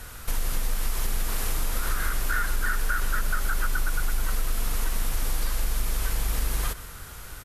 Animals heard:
Erckel's Francolin